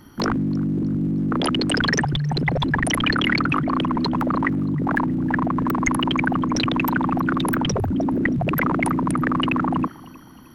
Broken bleeps sound created with a feedback loop in Ableton Live.
Starts rhythmically, but then I move a knob and goes chaotic.
The pack description contains the explanation of how the sounds where created.